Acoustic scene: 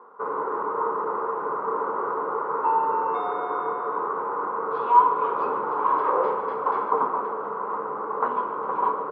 elevator